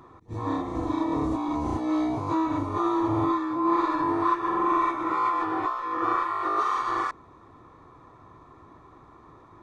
Digital Warp 02
We all need 8 bit samples!
samples, warp, bit